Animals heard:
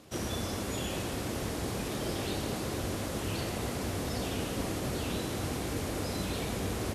Red-eyed Vireo, Song Sparrow